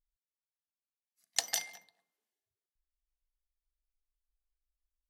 Putting ice cubes into glassWAV
Putting ice cubes into glass.